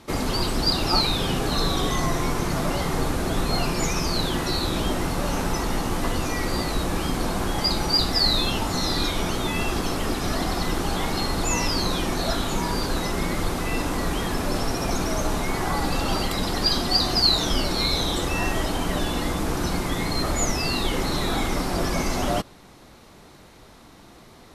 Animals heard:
Rufous-collared Sparrow